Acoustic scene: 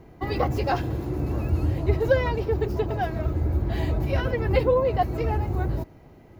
car